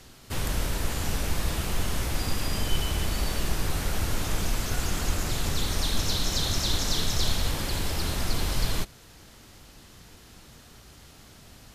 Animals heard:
Black-throated Green Warbler, Blackburnian Warbler, Hermit Thrush, Ovenbird